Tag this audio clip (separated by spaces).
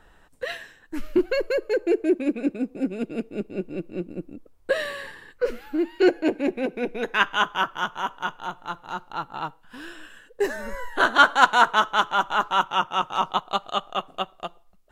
macbeth evil-laugh wicked shakespeare witch cackle voice